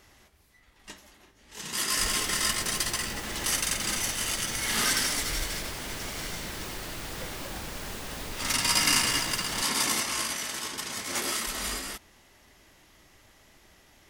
Rotating bookracks Hasedera Temple
Sound from rotating bookracks at the Hasedera Temple in Kamakura, Japan. Recorded on March 20, 2017 with a Zoom H1 Handy Recorder.
delay, mechanical, spinning